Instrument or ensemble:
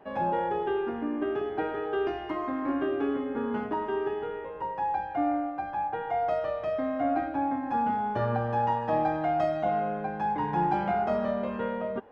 solo piano